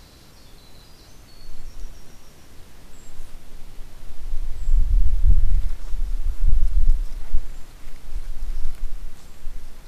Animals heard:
Brown Creeper, Winter Wren